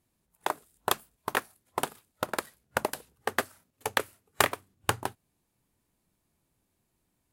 Cigarette pack dropped
pack of cigarettes dropped on wood table